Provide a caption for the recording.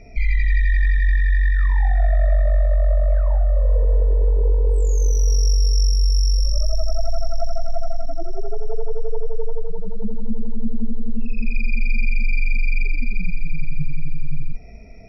Antony EPNordLead 3
nordlead, 3